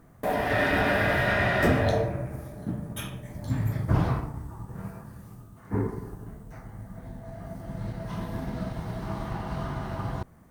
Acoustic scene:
elevator